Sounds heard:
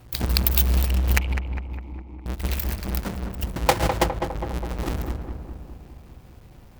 door open close, footsteps, keychain